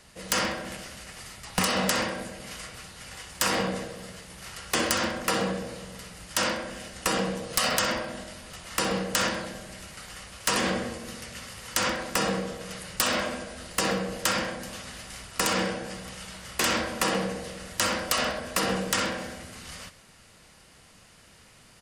rain drops
Recorded on mid-summer (that looked like mid-autumn) day 2010 in Vilnius with a simple Olympus voice recorder. I placed an old piece of metal sheet on a broken glass fish tank near a garage wall to catch the drops, recorder was placed in the middle of the sheet. The rain was very light and fine, later it intensified and became lighter again - all this is heard in the recording. Unfortunately three recorder beeps are heard at the end signaling that it was running out of memory. I later decided to leave them in as it quite unexpectedly added some drama to the whole record...
drops, march, rain, sheet, tin, water